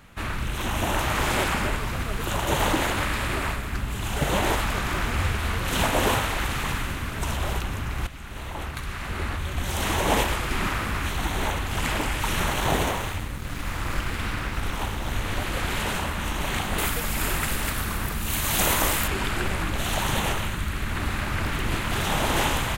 abudhabi beach
I am sitting a the citybeach of Abu Dhabi. waves and people...
shore, field-recording, water, ocean, waves, coast, beach, binaural, wave, sea, seaside